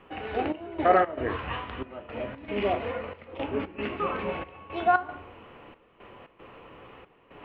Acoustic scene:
park